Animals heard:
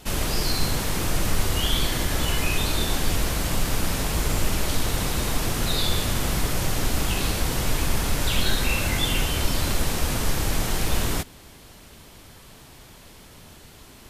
Blue-headed Vireo, Hermit Thrush